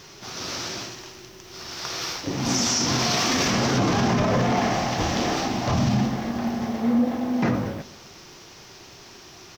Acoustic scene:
elevator